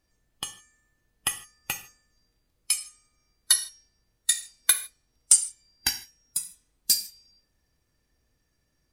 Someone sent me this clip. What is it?
metal-multi-hits
metal metali metallic percussion hit impact
impact, percussion, metallic, metal, metali, hit